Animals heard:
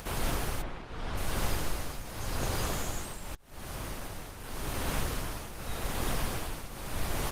Black-capped Chickadee, Blackburnian Warbler